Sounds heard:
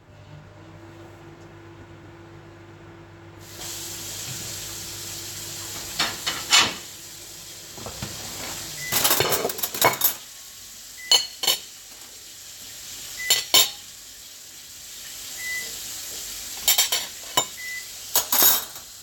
cutlery dishes, microwave, running water